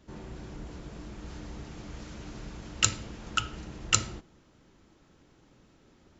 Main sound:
valve